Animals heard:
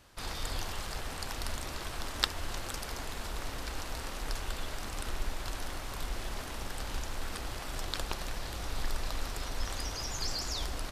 Chestnut-sided Warbler, Mourning Warbler, Ovenbird